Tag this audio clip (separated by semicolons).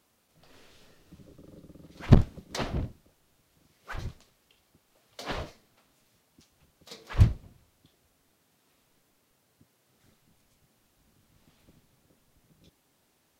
fly; swat; swatter; swing; swish; swoosh; whip; whoosh; wind; woosh